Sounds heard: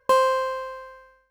acoustic guitar, guitar, plucked string instrument, musical instrument, music